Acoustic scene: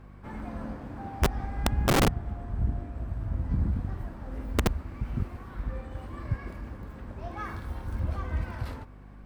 park